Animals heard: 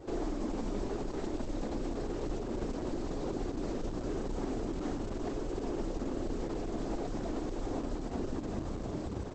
Common Yellowthroat